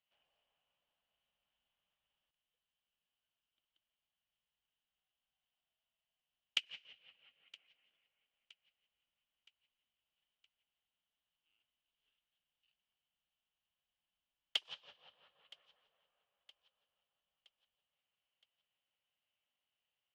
Three balloons burst under a brick arch in Castlefield, Manchester which displays the same physics as Echo Bridge, MA